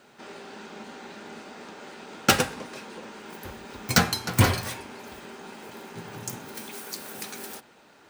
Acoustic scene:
kitchen